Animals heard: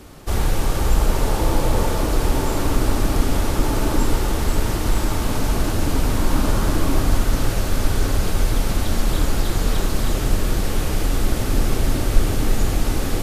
Ovenbird